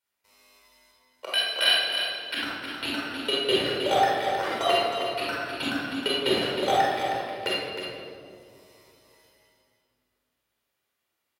Circuit bent (dyslexic friendly) speak and spell toy transferred to computer via handy headphone output